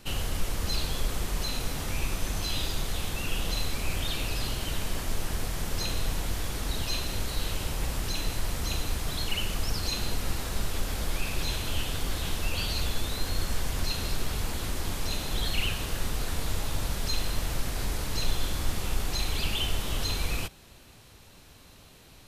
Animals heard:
American Robin, Black-throated Green Warbler, Eastern Wood pewee, Scarlet Tanager